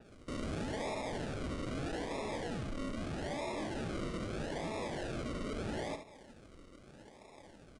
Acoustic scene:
cafe